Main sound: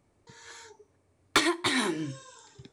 throat clearing